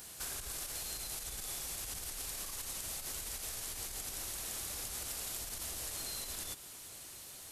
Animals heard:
Black-capped Chickadee, Red-bellied Woodpecker